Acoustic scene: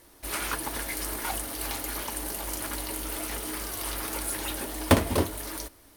kitchen